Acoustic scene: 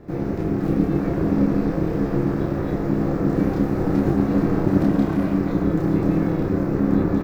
car